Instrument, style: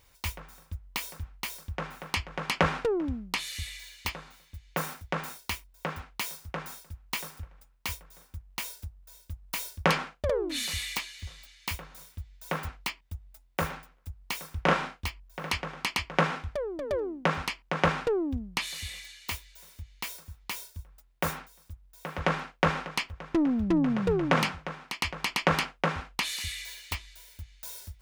drum kit, reggae